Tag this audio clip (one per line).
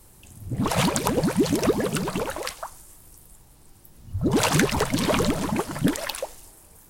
bubbles
outdoors
water
scuba-diver